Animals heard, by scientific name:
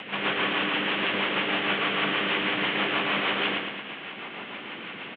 Ephippigerida areolaria